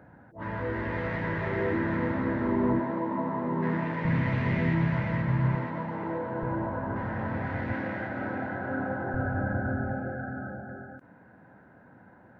Layered pads for your sampler.Ambient, lounge, downbeat, electronica, chillout.Tempo aprox :90 bpm
ambient, chillout, downbeat, electronica, layered, lounge, pad, sampler, synth, texture